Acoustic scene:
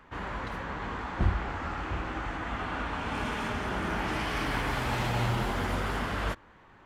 street